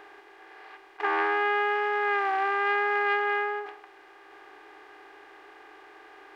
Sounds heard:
trumpet, brass instrument, musical instrument, music